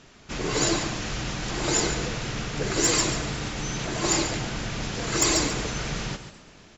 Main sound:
slide rail